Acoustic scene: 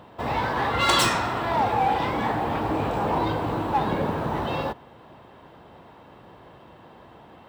residential area